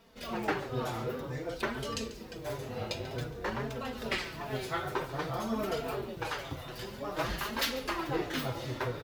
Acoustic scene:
restaurant